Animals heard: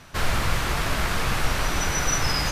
Black-throated Green Warbler, Red-eyed Vireo